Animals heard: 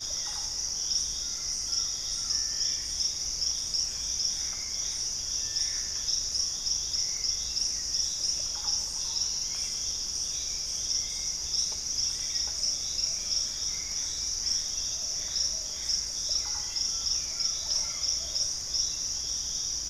Collared Trogon, Gray Antbird, Hauxwell's Thrush, Plumbeous Pigeon, Russet-backed Oropendola, Thrush-like Wren